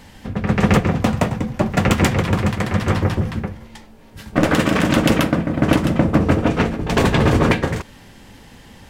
I'm shaking a closet and the stuff inside shakes along. Recorded with Edirol R-1 & Sennheiser ME66.